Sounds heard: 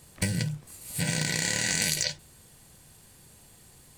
fart